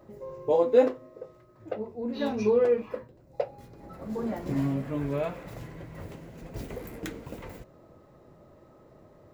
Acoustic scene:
elevator